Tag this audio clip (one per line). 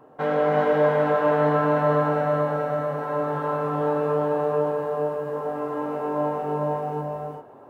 stretching
transformation
trombone